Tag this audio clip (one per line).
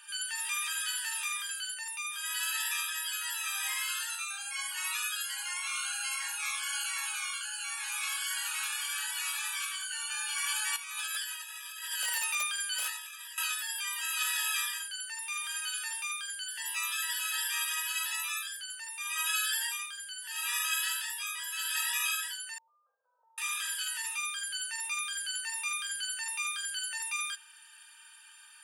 corsica-s
crazy
electric-piano
fwist
image-to-sound
loop
loopy
mad
melody
music
repetitive
rhodes
samples